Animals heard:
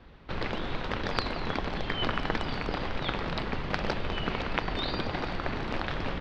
Apapane, Iiwi, Warbling White-eye